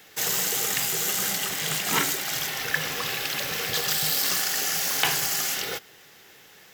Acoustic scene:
restroom